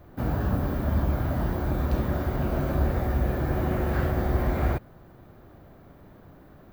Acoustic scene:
residential area